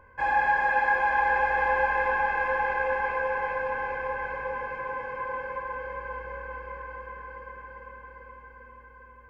made this with several effects because I don't play keyboards but love drones. Made with Line6 POD no amps, just different filters and delays
binaural, echo, reverb